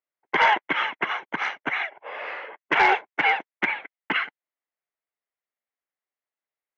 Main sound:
cough